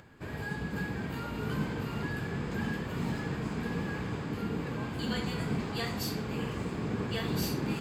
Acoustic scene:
subway